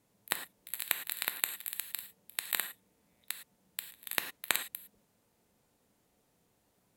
VERY weak Electric Spark Sound 1
A quick recording of a light switch that sucks in my house for foley. Recorded on the zoom H5 stereo mic. I cleaned up the audio and it is ready to be mixed into your work! enjoy!